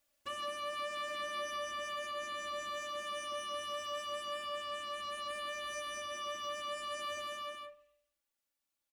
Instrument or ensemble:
cello